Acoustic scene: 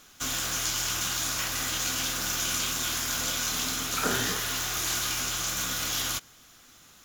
restroom